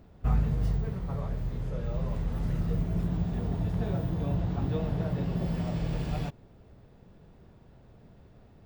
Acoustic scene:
bus